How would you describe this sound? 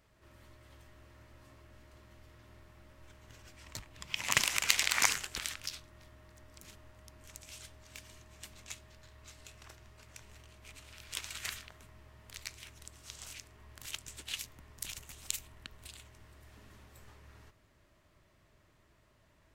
Crunching up a Tunnock's Caramel wrapper slowly in my hand.
Recorded using a Blue Yeti Microphone.
Crunch, Foil, Effect, Wrapper